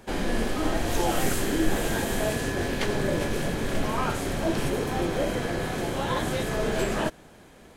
London Underground - London Bridge Station
A recording I captured from the perspective of a platform at London Bridge station underground in M/S with my sure MV88.